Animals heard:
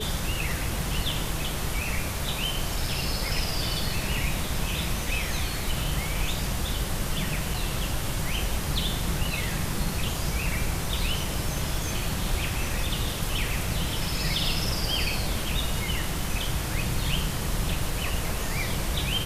American Robin, Hermit Warbler, Orange-crowned Warbler